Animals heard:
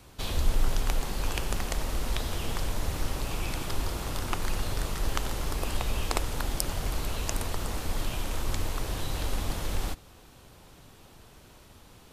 Ovenbird, Red-eyed Vireo